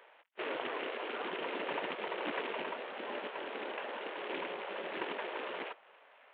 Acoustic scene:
bus